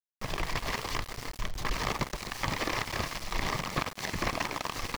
paperbag crumbling
from a McDonalds bag
bag, brumbling, crumble, crushing, paper, paper-bag